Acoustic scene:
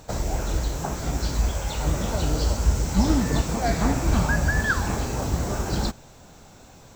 park